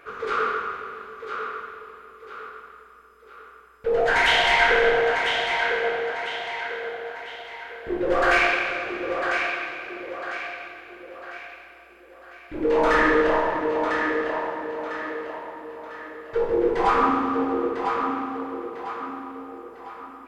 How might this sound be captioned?
I invented a sound on a Yamaha DX-7 synth and then added echo in Garageband. Used for a book on tape.
creepy, echo, noise, synthesiser